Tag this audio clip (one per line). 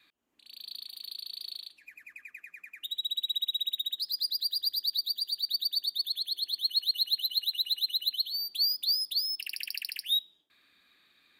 bird
cage
canary
field-recording
metal
singing-bird
tweet